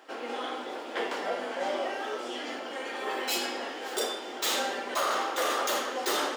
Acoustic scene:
cafe